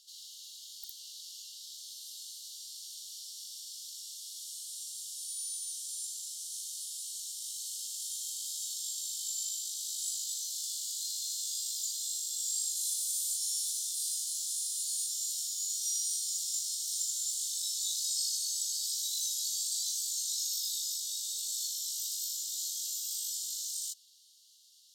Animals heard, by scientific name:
Neotibicen canicularis